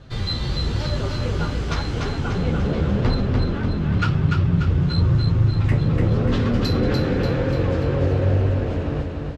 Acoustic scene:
bus